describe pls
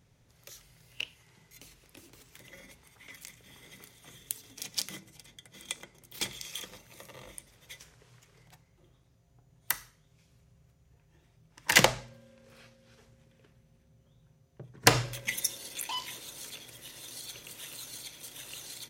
NAGRA IV Recorder
This is a recording of all the mechanical parts of a NAGRA IV audio recorder. Mechanical parts, sound of the magnetic tape ect...
Recorded with a Neumann TLM103